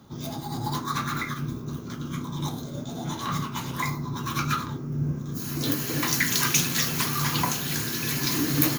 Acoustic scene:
restroom